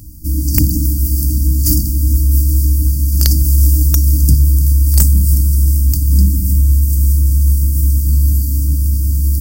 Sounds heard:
window open close